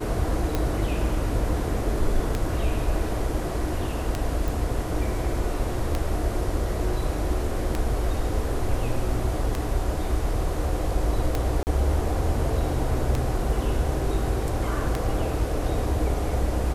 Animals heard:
Red-bellied Woodpecker, unidentified bird